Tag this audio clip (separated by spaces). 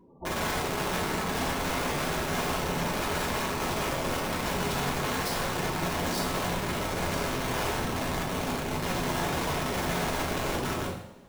Omsk park Russia victory-park birds bird town hum traffic athmosphere cars noise field-recording city